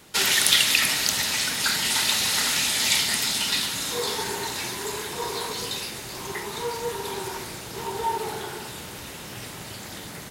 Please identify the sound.
Water Pipes 03
flow, liquid, pipes, stream, water